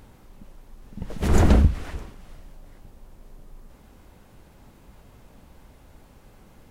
Another sound of jumping into bed